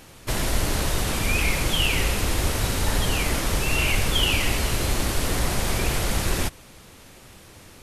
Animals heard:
Great Crested Flycatcher, Veery